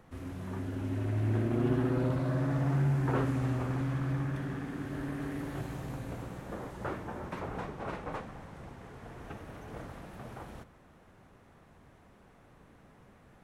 LA Streets 6th and Broadway Morning 2-EDIT
Recorded in Los Angeles, Fall 2019.
Light traffic. Metal plates at intersection. Buses.
AudioDramaHub, City, field-recording, Los-Angeles, Street, traffic